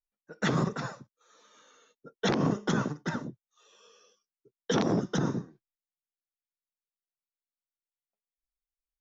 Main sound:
cough